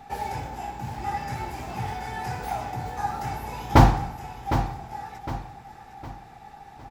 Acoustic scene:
crowded indoor